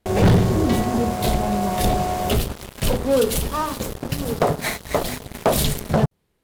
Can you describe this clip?
20141119 steps H2nextXY
Sound Description: echoing steps of heeled shoes in the hallway
Recording Device: Zoom H2next with xy-capsule
Location: Universität zu Köln, Humanwissenschaftliche Fakultät, building 906, groundfloor
Lat: 50.934730
Lon: 6.920533
Recorded by: Natalie Tran and edited by: Melanie Haselhoff
This recording was created during the seminar "Gestaltung auditiver Medien" (WS 2014/2015) Intermedia, Bachelor of Arts, University of Cologne.
cologne, shoes, field-recording, steps, university, hallway